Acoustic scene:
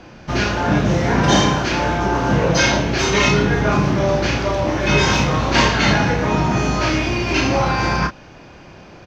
crowded indoor